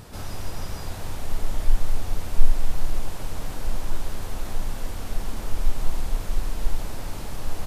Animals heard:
Yellow-rumped Warbler